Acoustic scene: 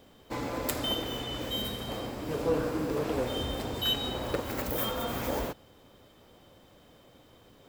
subway station